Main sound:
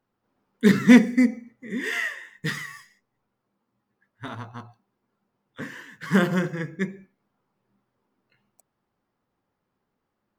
laughter